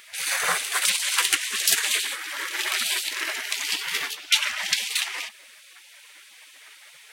skateboarders attempting tricks - take 04